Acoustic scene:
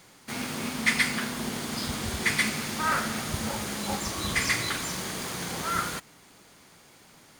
park